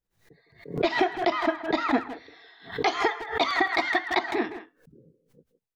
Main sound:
cough